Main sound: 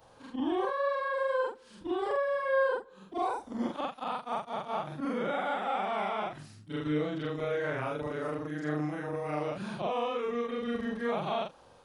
laughter